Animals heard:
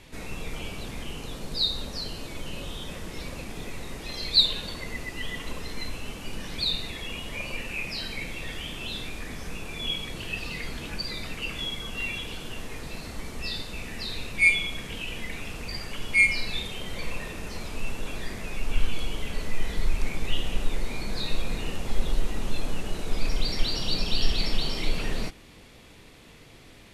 Apapane, Hawaii Amakihi, Iiwi, Red-billed Leiothrix